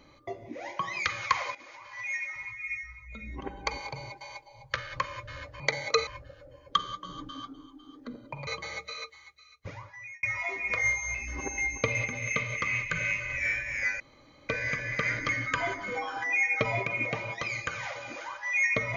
kalimba home made with some delay
instrument, ambient, kalimba, home, delay, made